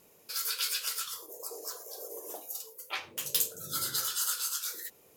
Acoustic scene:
restroom